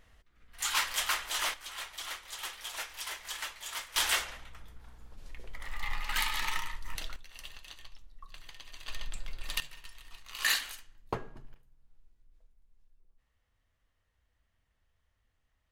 martini shake pour
Cocktail shaker with ice sounds, opened, poured and set on countertop recorded with a Sterling Audio ST51 condenser mic